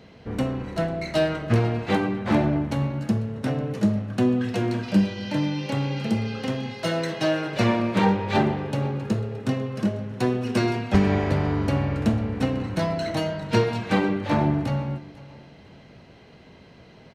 Spooky music
Music I made in GarageBand for something called Victors Crypt. The original idea was this melody I made on acoustic guitar. Then I addded strings to make it more spooky and a bass-note along with a piano-chord to make it sound more powerful. Hope you like it
Instrumental, Crime, Creepy, Monster, Strigs, Scary, Violins, Sci-Fi, UFO, Atmosphere, Alien, Mystic, guitar, Space, Effect, Spooky, Acoustic, Murder, Fiction, Frightening, Intro, Ghost, Strange, Mystery, Amient, Free, Piano, Spacecraft, Scifi, Outro